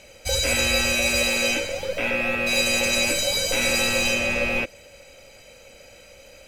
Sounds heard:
alarm